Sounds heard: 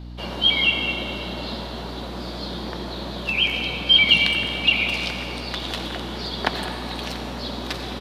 bird vocalization and bird call and bird song, bird, wild animals, animal